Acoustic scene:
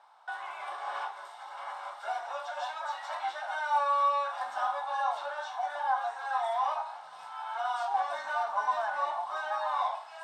crowded indoor